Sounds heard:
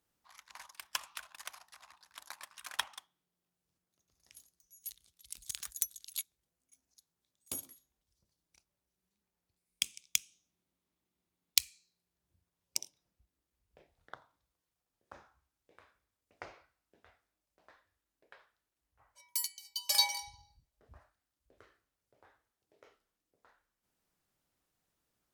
cutlery dishes, keyboard typing, keychain